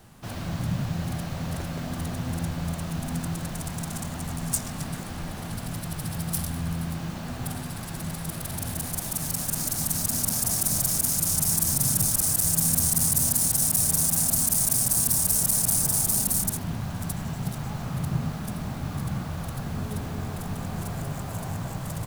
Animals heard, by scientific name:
Gomphocerippus rufus